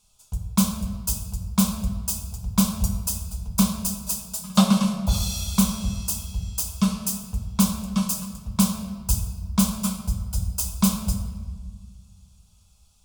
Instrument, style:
drum kit, rock